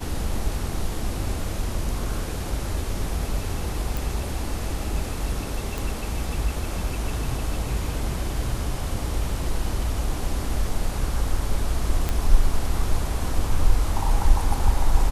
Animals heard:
Yellow-bellied Sapsucker